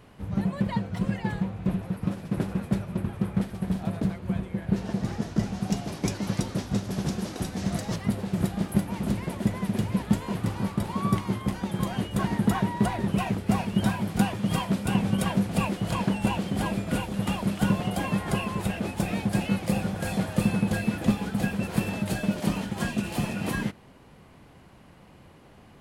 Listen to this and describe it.
marcha estudiantes 30 junio 06 - elementos de la batucada
Desde baquedano hasta la moneda, marcha todo tipo de gente entre batucadas, conversaciones, gritos y cantos, en contra del gobierno y a favor de hermandades varias.
Diversos grupos presentan algún tipo de expresión en la calle, como bailes y coreografías musicales en las que se intercruzan muchos participantes.
Matices de una batucada móvil entre tambores, cajas, cencerros, panderos y platillos. Cantos en megáfono interpretados por los profesores y estudiantes.
batucadas, carabineros, chile, conversaciones, cops, crowd, de, drums, estudiantes, march, marcha, murmullo, protest, protesta, santiago, sniff, tambores